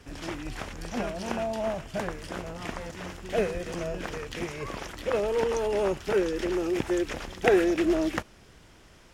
Tapirapé hèlonamotchépi
Tapirape Native indians are singing while dancing in circle.
barefoot steps, sounds from the necklaces,
Mato Grosso, Brazil, 2009
More songs from the Tapirape nation in this pack:
Recorded with Schoeps AB ORTF
recorded on Sounddevice 744T